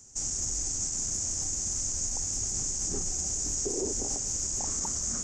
nibble bubbler
underwater, hydrophone, field-recording